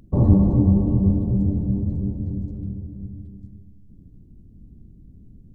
Create Beam 1 –50 sound from SiêuÁmThanh’s 'Beam 1' sound.
Audacity:
• Effect→Change Speed…
Frequency: percent change: –50
alien, laser, sci-fi, space, weapon